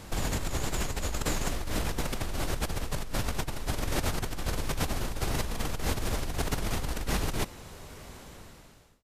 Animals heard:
Black-and-white Warbler